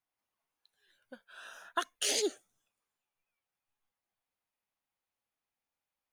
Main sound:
sneeze